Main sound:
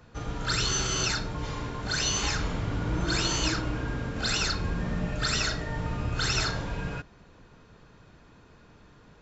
slide rail